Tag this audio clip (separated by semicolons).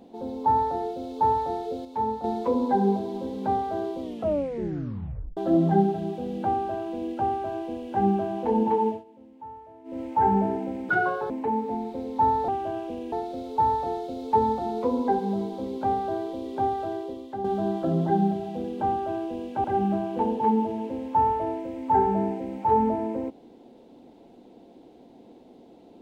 atmospheric; calm; inspirational; joy; loop; melodic; piano; soft; warm